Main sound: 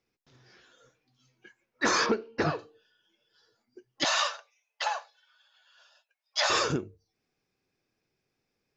cough